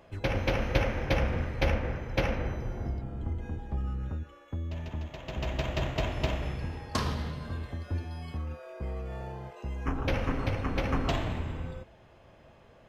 A short recording played on MIDI guitar....sounds that make me feel uneasy....SCARY!
guitar, nightmare, halloween